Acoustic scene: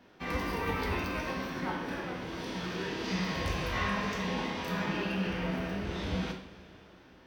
subway station